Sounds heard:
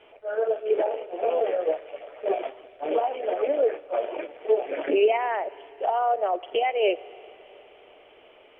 telephone, alarm